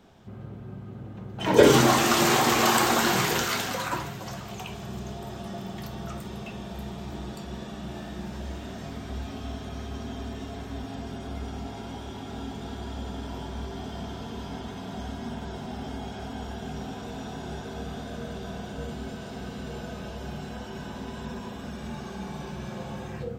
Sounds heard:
toilet flushing